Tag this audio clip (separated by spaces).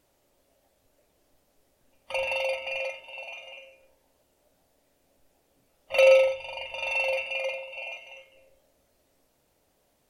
Contraption Recording Spring